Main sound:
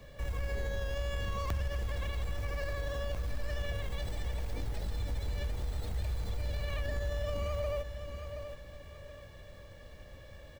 mosquito